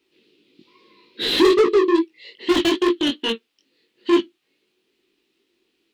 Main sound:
laughter